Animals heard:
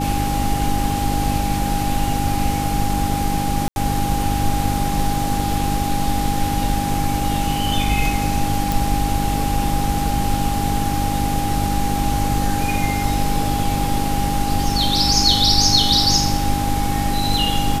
American Robin, Common Yellowthroat, Wood Thrush